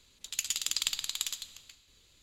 DRUMS CASTANETS SHAKE 2
castanets, drum, percussion